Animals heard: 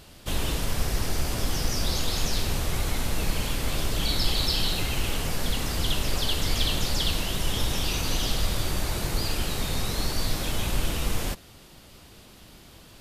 Chestnut-sided Warbler, Eastern Wood pewee, Mourning Warbler, Ovenbird, Red-eyed Vireo, Scarlet Tanager